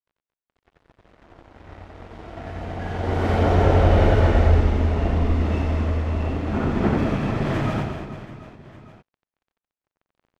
Train Passing Station Platform
Recorded at Hither Green Station, London, UK
clatter, electric-train, junction, locomotive, pass, passenger-train, rail-road, railway, station, train, trains, vibrations